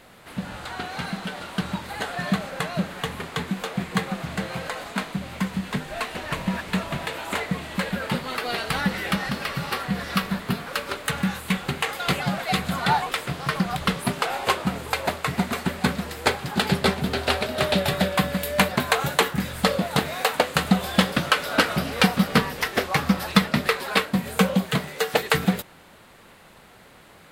Samba on the beach
A group of three or four young people on the beach of Itaparica, Bahia, Brazil, trying to get some money from the tourists by drumming and singing a type of samba from Bahia, so-called samba duro. Binaural OKM, Sony Datrecorder.
beach, brazil, drums, field-recording, people, seaside